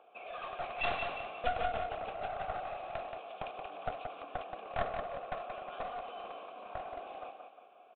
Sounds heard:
walk and footsteps, laughter, human voice